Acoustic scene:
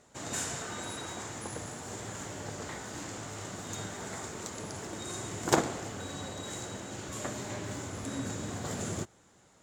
subway station